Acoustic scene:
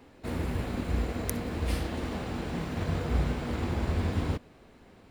cafe